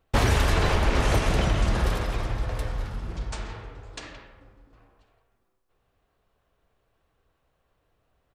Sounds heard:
shatter, crushing, boom, glass, explosion